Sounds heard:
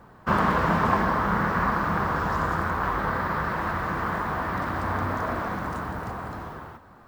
car passing by, car, motor vehicle (road), vehicle